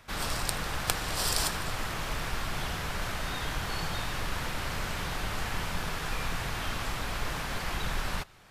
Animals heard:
Hermit Thrush